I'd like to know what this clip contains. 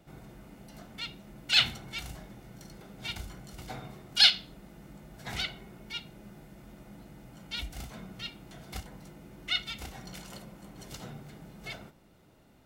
Bird cage
Two zebra finches flying around their cage and making noises. Captured with a dynamic microphone from a short distance outside the cage. Unfortunately there is some background airflow noise from my computer. Low-cutted at 50Hz.
bird, birds, zebra-finch